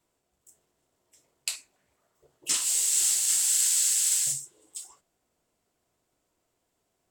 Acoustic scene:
restroom